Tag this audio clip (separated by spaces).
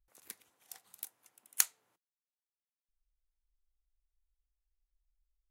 canon slr film loading 35mm 8mm owi camera